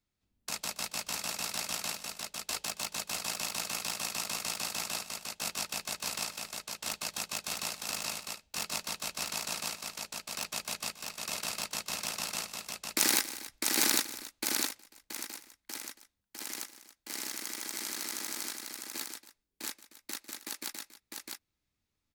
canon camera various clicks
various versions of taking photos on a modern canon camera, i think it was the DXMKII or sth?
canon, click, photography